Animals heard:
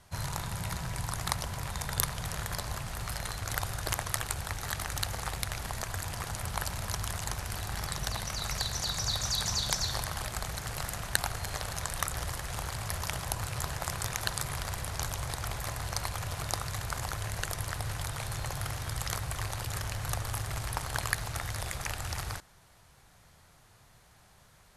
Ovenbird